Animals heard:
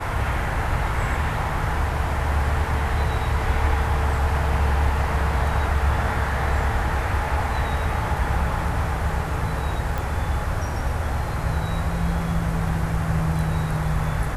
Black-capped Chickadee